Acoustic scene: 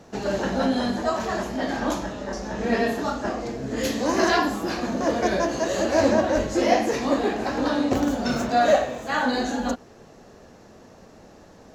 crowded indoor